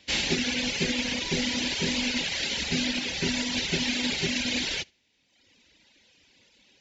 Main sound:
slide rail